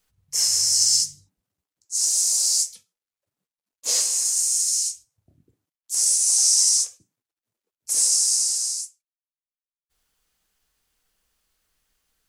spray, action, spraycan